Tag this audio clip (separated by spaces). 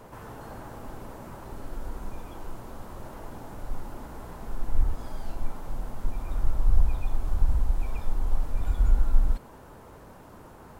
outdoor atmosphere patio field-recording